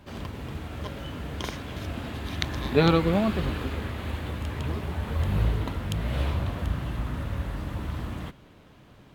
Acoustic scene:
residential area